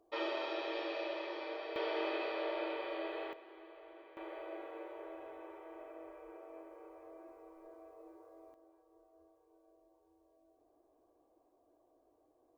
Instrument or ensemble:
suspended cymbal